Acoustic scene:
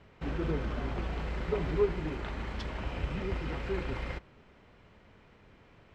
street